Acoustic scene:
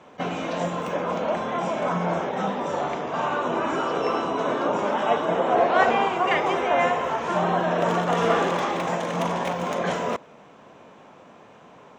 cafe